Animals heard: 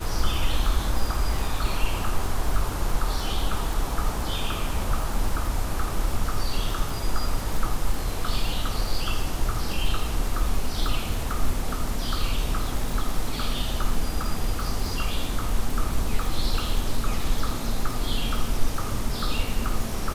Black-throated Blue Warbler, Black-throated Green Warbler, Eastern Chipmunk, Ovenbird, Red-eyed Vireo